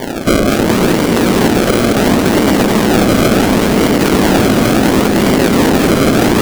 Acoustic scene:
residential area